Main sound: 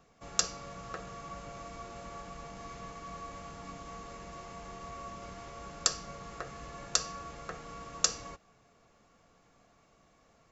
valve